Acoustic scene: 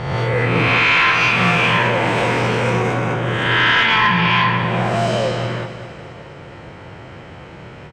elevator